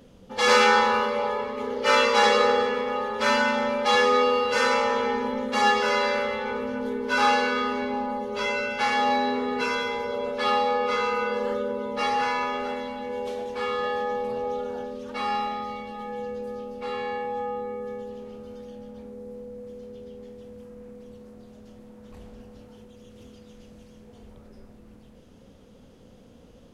111013 - Sirmione - Kirchenlaeuten
field recording of the church bell in Sirmione.
field-recording, bell, church